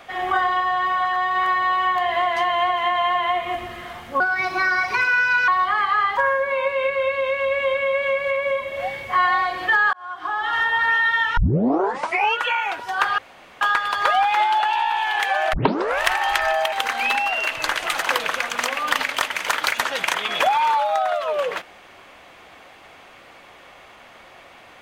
National anthem plays in baseball stadium, spectator yells "For our soldiers!" in background.